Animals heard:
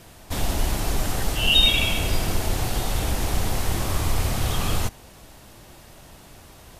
Black-and-white Warbler, Wood Thrush